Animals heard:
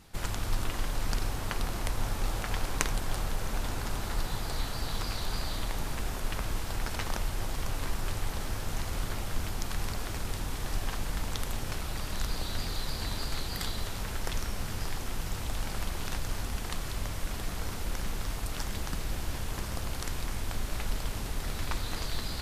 Ovenbird